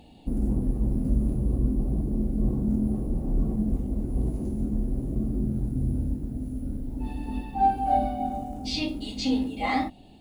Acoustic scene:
elevator